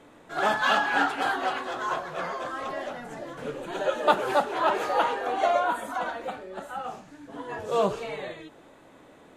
small group
ls5, group, Olympus